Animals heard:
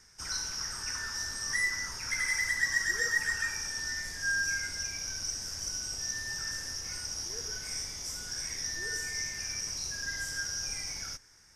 Amazonian Motmot, Black-faced Antthrush, Cinereous Tinamou, Gray Antbird, Hauxwell's Thrush, Little Tinamou, Thrush-like Wren, White-throated Toucan